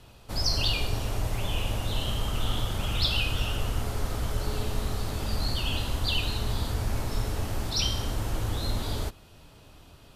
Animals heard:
Eastern Phoebe, Red-eyed Vireo, Scarlet Tanager